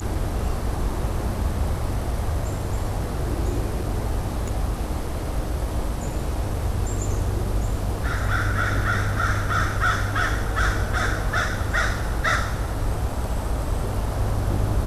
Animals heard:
American Crow, Black-capped Chickadee